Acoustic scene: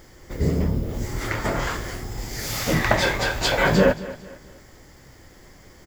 elevator